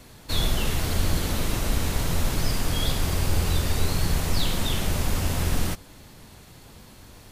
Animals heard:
Blue-headed Vireo, Dark-eyed Junco, Eastern Wood pewee